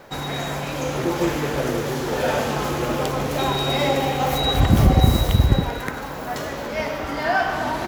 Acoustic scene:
subway station